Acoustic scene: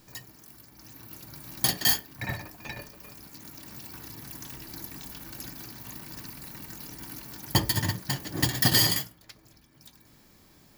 kitchen